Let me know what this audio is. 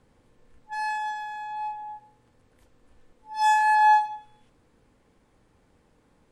Rotating a metallic chair